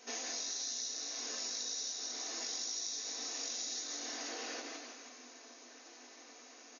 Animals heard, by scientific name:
Neotibicen robinsonianus